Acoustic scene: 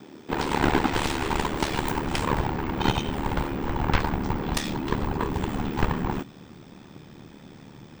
park